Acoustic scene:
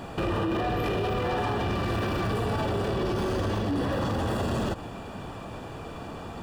subway station